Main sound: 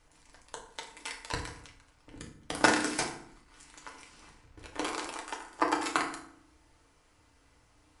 footsteps